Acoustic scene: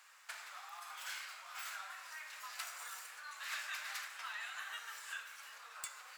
restaurant